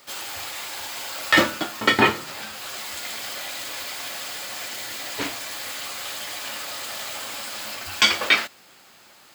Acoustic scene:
kitchen